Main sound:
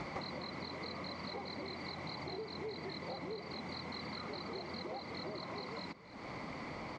cow moo